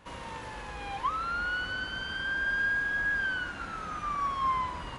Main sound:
siren